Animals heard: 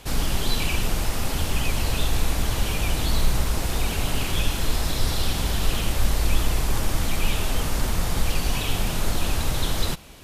Ovenbird, Red-eyed Vireo